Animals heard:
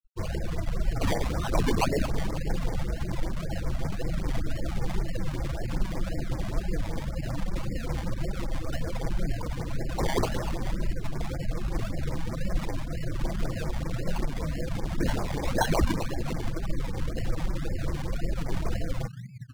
Eastern Wood-Pewee, Red-eyed Vireo